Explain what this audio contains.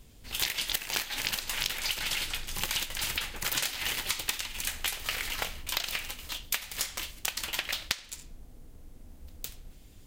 cards edit
Composite of shuffling playing cards and flicking the deck in the air. Recorded on minidisk with a Sony ECM-99 stereo microphone.
effect, environmental-sounds-research, human, random, soundeffect